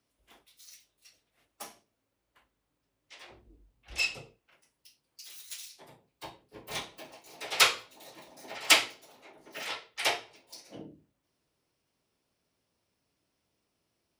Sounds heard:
door open close, keychain, light switch